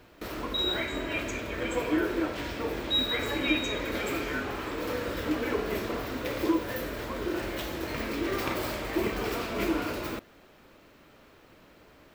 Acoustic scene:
subway station